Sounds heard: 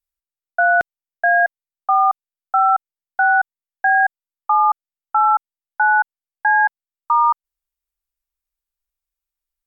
telephone, alarm